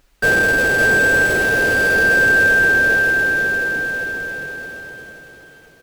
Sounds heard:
keyboard (musical), musical instrument, music